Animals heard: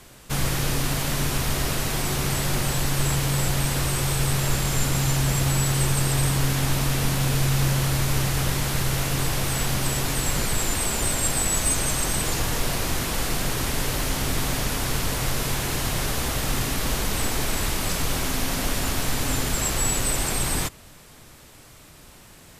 Golden-crowned Kinglet